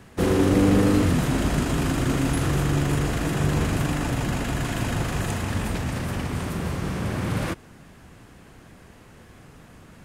Busy crossroad in Thong Sala town, Koh Phangan Island, Thailand.
Motorbikes, cars & people passing by Rode NT-SF1 Soundfield microphone.
Ambisonic recording made with Zoom F8 recorder.